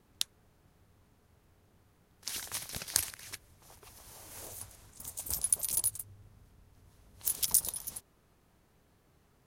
Picking loose change in pocket
Recorded with the Uni mics on a Tascam DR-100mkiii.
Taking some cash and/or loose change from denim pants pockets. Coins and notes.
cash, coins, money, picking